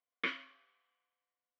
Unlayered Snare hits. Tama Silverstar birch snare drum recorded with a single sm-57. Various Microphone angles and damping amounts.
drum, shot, sm-57, Snare, unlayered